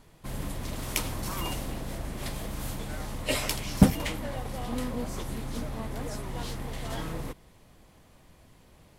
On the bus #3
The third field-recording while I was on the bus. Recorded with Zoom H2N. No editing done.
ambience, transportation, public, field-recording, bus